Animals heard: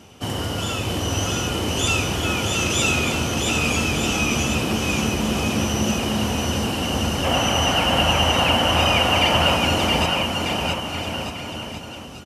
Brown Jay, Laughing Falcon